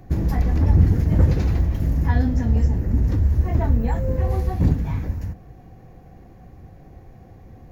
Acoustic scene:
bus